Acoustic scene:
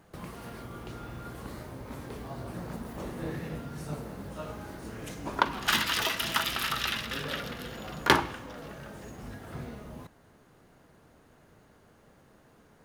cafe